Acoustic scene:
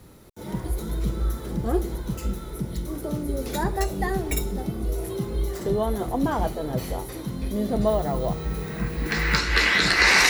restaurant